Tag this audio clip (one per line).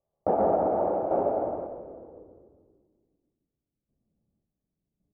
shot
clip
gun
foley
pistol
cock